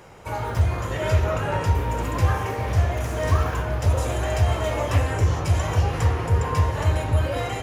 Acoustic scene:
cafe